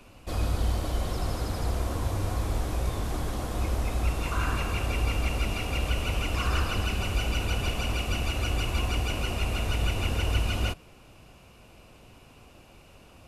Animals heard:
Northern Flicker, Red-bellied Woodpecker